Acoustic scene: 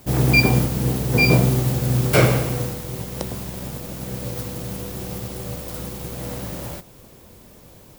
elevator